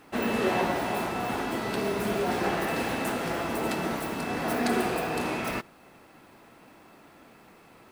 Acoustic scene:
subway station